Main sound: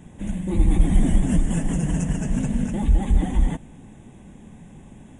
laughter